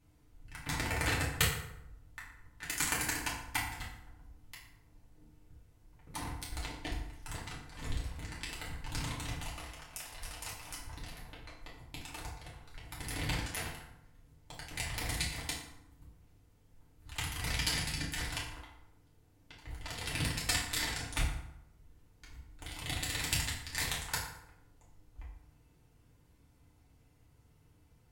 Rubik's cube: squashing and twisting pt.2
This is the recording of a Rubik's cube manipulation.
I recorded myself while squashing and twisting a Rubik's cube.
Typical plastic and metallic sounds.
Rubik, manipulation, Cube, squash, twist